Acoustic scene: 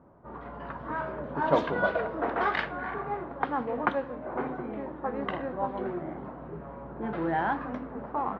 restaurant